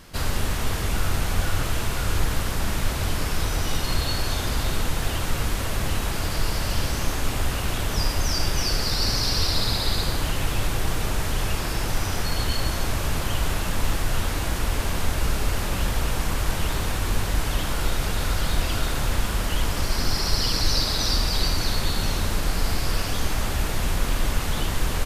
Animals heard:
American Crow, Black-throated Blue Warbler, Black-throated Green Warbler, Louisiana Waterthrush, Ovenbird, Pine Warbler, Red-eyed Vireo